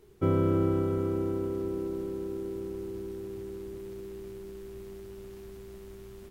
Yamaha acoustic guitar strummed with metal pick into B1.
acoustic, amaha, c, chord, guitar